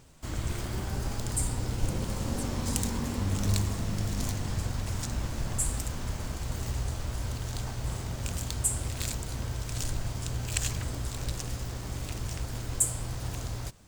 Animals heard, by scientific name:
Microcentrum rhombifolium